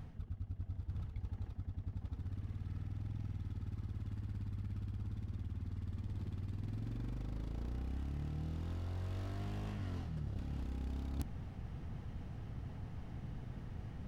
single cylinder moto engine
Pack of sound test signals that was
generated with Audacity